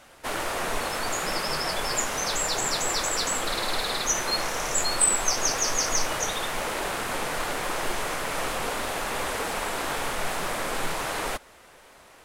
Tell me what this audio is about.
River Frome
Recorded in June 2015 just upstream from Scutt's Bridge, Rode. Water falling over weir at site of old mill. Some birdsong.
birds, nature